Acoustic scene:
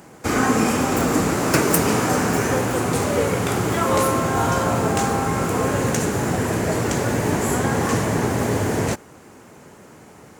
subway station